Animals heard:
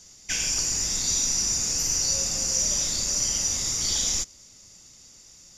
Buff-breasted Wren, Ruddy Quail-Dove